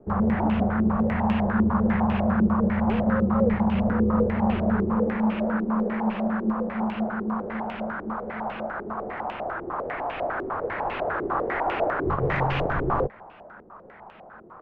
Street Noises Philip Glass Violin Concerto II
30 various sound files mixed together, produced by Stanislav Giliadov
concerto, glass, ii, noises, philip, street, violin